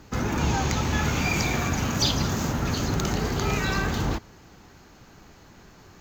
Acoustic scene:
park